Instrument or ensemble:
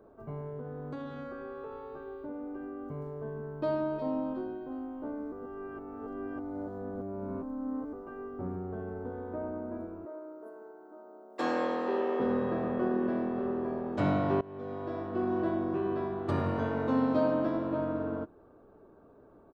solo piano